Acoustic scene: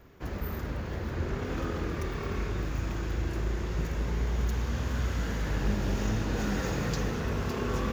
residential area